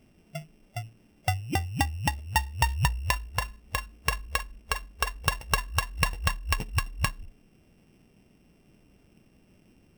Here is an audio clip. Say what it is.
Glug Glug
Pouring a liqueur into a shot glass.
Recorded on a Blue Yeti Microphone through Audacity at 16bit 44000Hz.
Background noise filtered out.
boing, glug, jar, liquid, pour, pouring, water, whiskey